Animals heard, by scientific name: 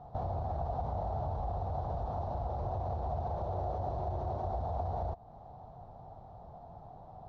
Magicicada cassini